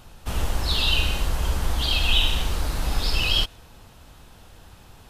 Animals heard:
Northern Parula, Red-eyed Vireo